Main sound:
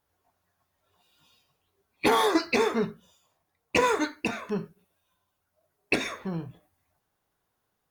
cough